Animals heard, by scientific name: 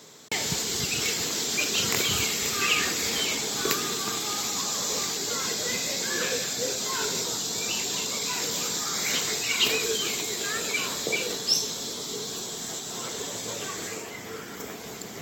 Neotibicen lyricen